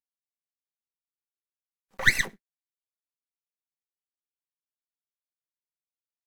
1-2 Laser gun
Czech, Panska, CZ